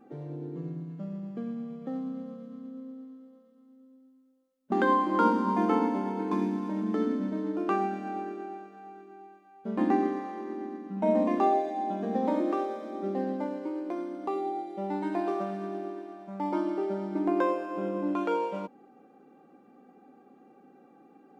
Elf Harp
A chill elf tabern song.
Recorded with my keyboard on LMMS.
harp, elfic, lounge, chill, myth, chilled, heaven, tabern, elf, mythological